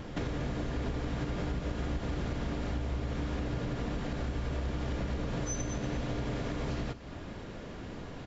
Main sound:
fan